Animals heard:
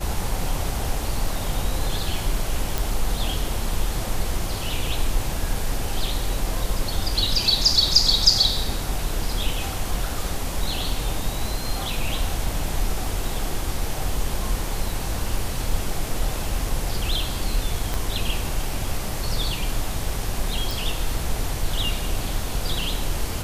Eastern Wood pewee, Ovenbird, Red-eyed Vireo